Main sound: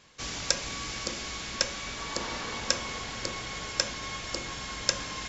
valve